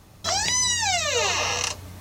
a creaking door recorded with a condenser mic. sounds normalized in ReZound.